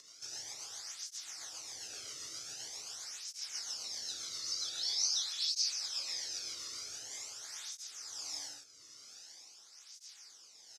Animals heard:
American Robin, Common Yellowthroat